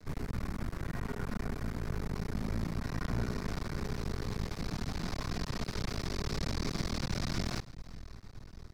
Sunday afternoon in September, a backyard in the middle of town, the AEVOX IE-M stereo microphone and the Sharp Minidisk MD-DR 470H player and what do you get?: This Track!